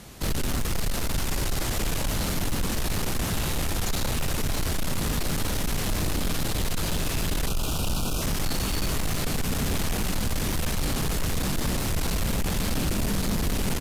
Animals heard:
Black-throated Green Warbler